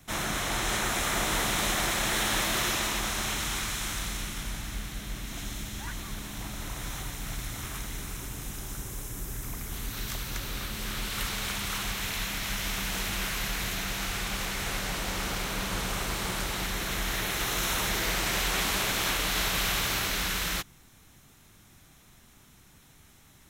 Waves sound
waves, coast, ocean, wave, sea, shore, seaside, beach